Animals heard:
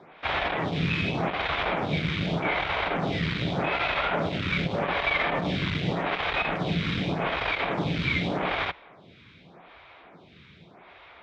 Yellow-backed Oriole